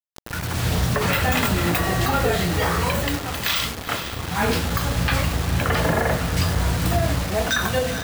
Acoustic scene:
restaurant